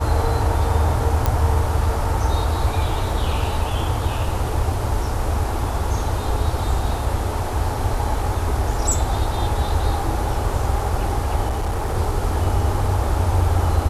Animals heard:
American Robin, Black-capped Chickadee, Scarlet Tanager